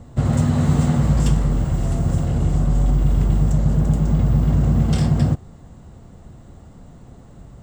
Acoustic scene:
bus